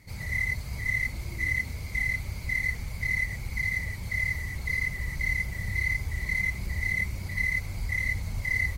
City-night-crickets
Recorded in the fields of Georgia, on an iPad using an Audio Technica boom mic.